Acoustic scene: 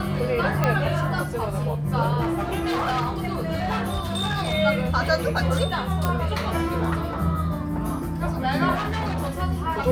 crowded indoor